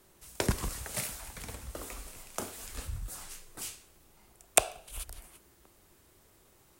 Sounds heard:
footsteps, light switch